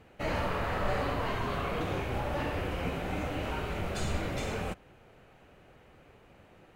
20060510.UEFAcup.crackers
crackers celebrating the victory of Sevilla FC at the 2006 UEFA soccer championship. Rode NT4>iRiver H120 / petardos celebrando la victoria del Sevilla FC en la final de la UEFA 2006